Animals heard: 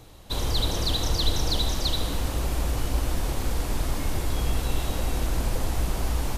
Hermit Thrush, Ovenbird